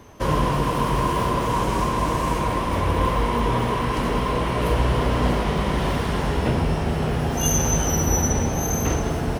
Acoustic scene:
subway station